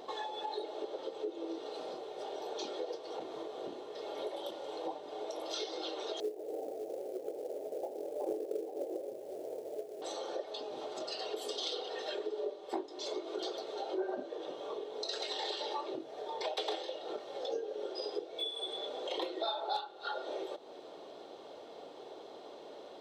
01 Installation Raval
Ambient sound of Carrer L'hospital in El Raval in the centre of Barcelona
catalunya, people, raval, barcelona, spain, el